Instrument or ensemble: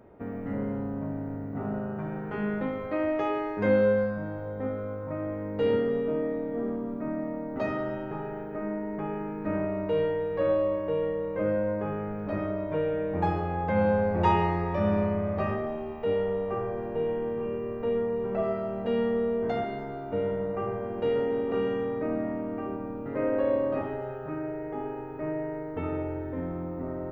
solo piano